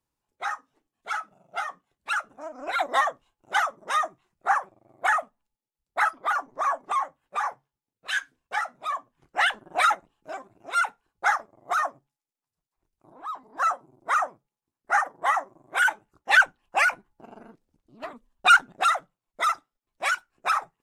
One of our small dogs barking in my home studio--recorded with AKG C391 microphone via digital mixer into Adobe Auditon